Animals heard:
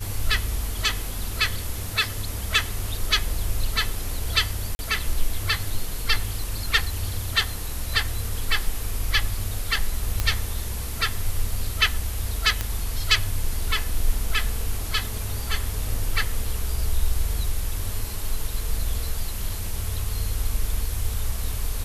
Erckel's Francolin, Eurasian Skylark, Hawaii Amakihi